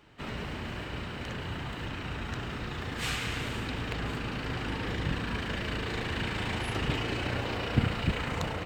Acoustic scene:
street